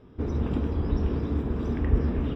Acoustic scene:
residential area